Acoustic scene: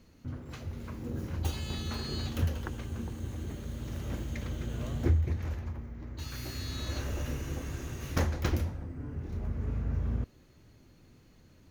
bus